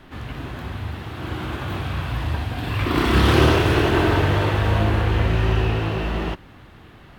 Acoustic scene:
residential area